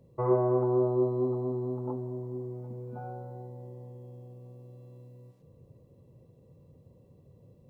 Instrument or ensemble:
dan tranh